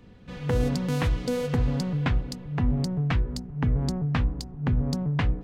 electronic-base-loop-and-powerfull-lead.
Synths: Ableton live,Silenth1,Synth1,Reason.